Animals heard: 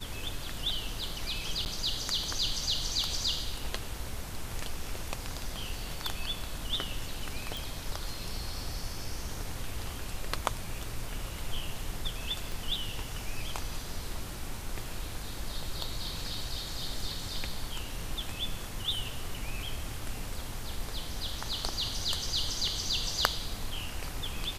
Black-throated Blue Warbler, Ovenbird, Scarlet Tanager